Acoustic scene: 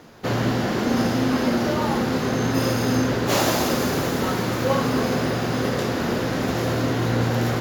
subway station